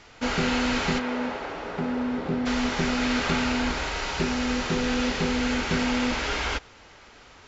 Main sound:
slide rail